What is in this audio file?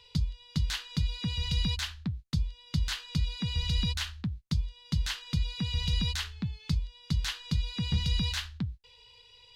8bit110bpm-60
The 8 Bit Gamer collection is a fun chip tune like collection of comptuer generated sound organized into loops
110, 8, 8bit, bit, bpm, com, loop